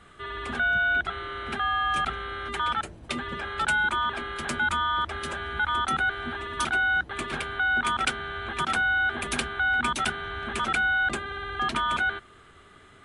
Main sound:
beep or bleep